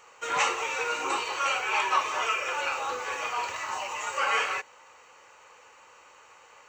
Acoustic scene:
restaurant